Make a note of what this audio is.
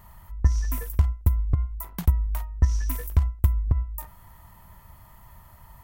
An extremely peculiar beat I made in Hydrogen drumstation. Detuned and randomly-pitched claves and cowbells behind a minimalistic beat. A surreal beat.